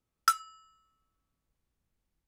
Sample pack of an Indonesian toy gamelan metallophone recorded with Zoom H1.